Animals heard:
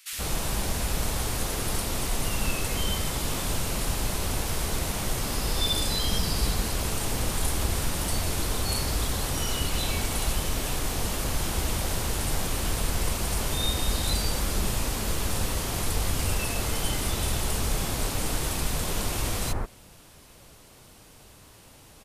Hermit Thrush